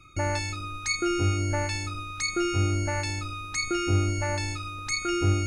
9oBpM FLoWErS Evil Creams - 3
A very strange loop with xylophone and synth brass. Loopable @90bpm.
90bpm, experimental, loop, novelty, weird